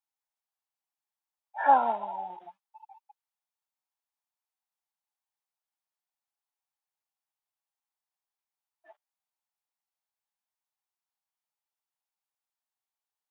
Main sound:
sigh